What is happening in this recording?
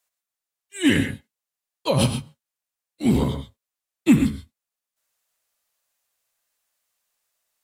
Man Hurt Noises
A man, attacked by a large spider. Or two.
man, male